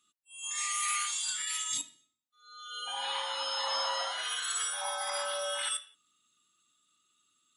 Glitchy-Razor SFX
Mastered mini collection of glitchy sounds processed on MaxMSP from an electric guitar feedback timbre-like sound.
glitchy, razor, sfx, sci-fi